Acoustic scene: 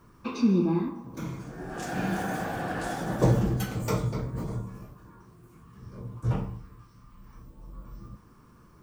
elevator